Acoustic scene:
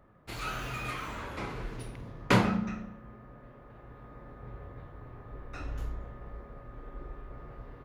elevator